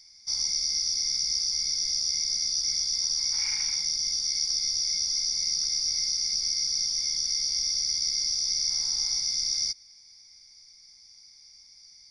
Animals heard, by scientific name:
Boana albopunctata